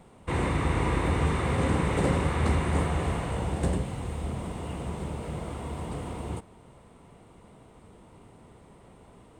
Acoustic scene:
subway